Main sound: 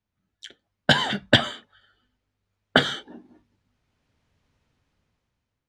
cough